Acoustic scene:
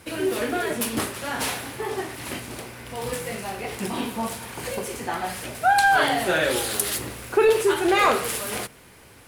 crowded indoor